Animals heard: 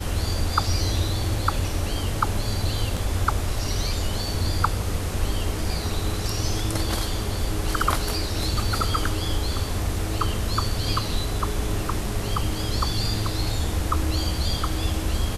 American Goldfinch